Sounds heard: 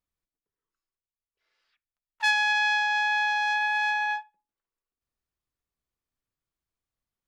trumpet, brass instrument, musical instrument, music